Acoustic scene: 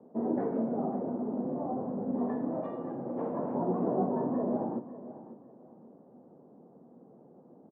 crowded indoor